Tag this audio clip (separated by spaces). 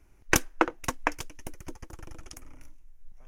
impact ground falling plastic bottle